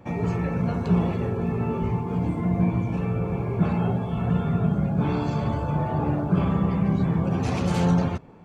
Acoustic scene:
cafe